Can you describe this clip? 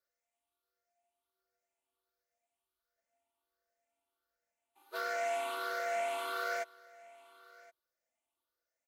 Höyrylaiva, sumutorvi, sumusireeni / A steamboat, tug, foghorn signal 3x, siren
Höyryhinaaja 'Lauri'. Rannalta 30 m etäisyydeltä laivan sireeni, huuto 3 x.
Paikka/Place: Suomi / Finland / Savonlinna, Saimaa
Aika/Date: 23.08.1975
Laiva, Ship, Yle, Sireeni, Laivat